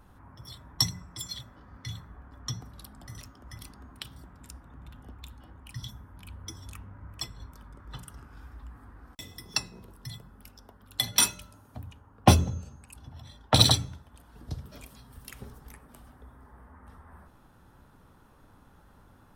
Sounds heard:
cutlery dishes